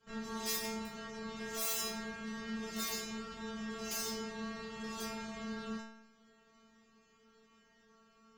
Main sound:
slide rail